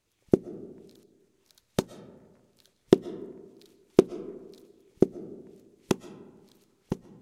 soundscape-IDES-promenade en foret par hayet et aleena
An almost 'natural' sounding composition
made by the pupils of SP3, IDES, Paris, using some of the sounds uploaded by our partner school in Ghent, Belgium.
Ghent, IDES, Paris, sounds